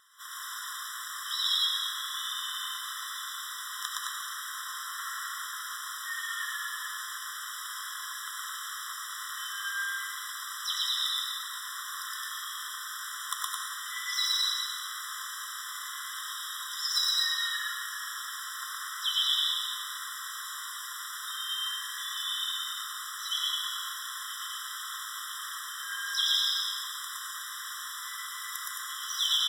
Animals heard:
Blue-headed Vireo, Wood Thrush